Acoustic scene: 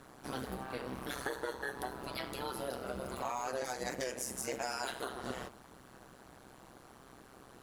cafe